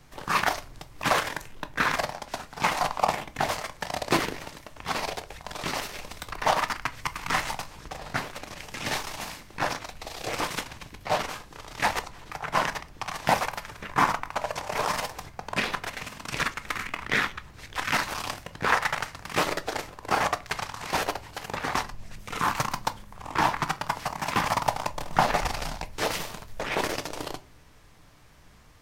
Since snow has been so widespread, thought it would be a good time to stockpile the beautiful crunchy, crisp sound of walking on it. This was recorded the evening of February 15, 2021 using my Marantz PMD661 audio recorder and the bulletproof, dynamic Beyerdynamic ME58 microphone. The temperature was 2 degrees farenheit.
Walking, Ice, Snow, Winter, Cold